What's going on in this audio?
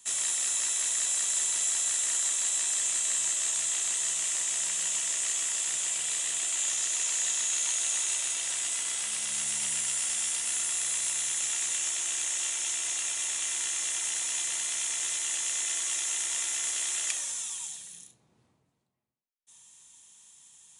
Oster76 barber clippers.